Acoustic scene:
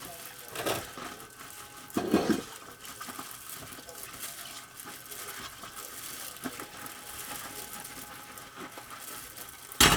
kitchen